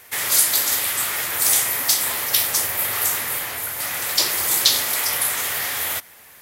20070725 lomanlaan shower s
Recording of a person taking a shower. Used in a study of noise-filtering.